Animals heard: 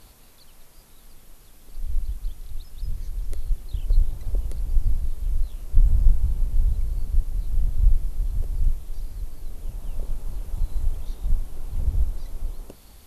Eurasian Skylark, Hawaii Amakihi